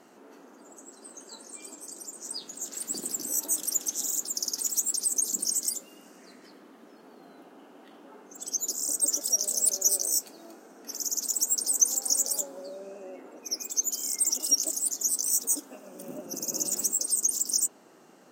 serin singing (thank you reinsamba), unprocessed. The bird perched so close to the microphone it nearly overloaded the recording. There are some soft sounds of hens in background/ un verdecillo cantando (gracias reinsamba), posado tan cerca del microfono que casi lo saturó. Suenan bajito una gallinas también